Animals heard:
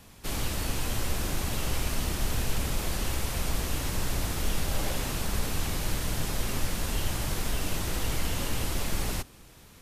Red-eyed Vireo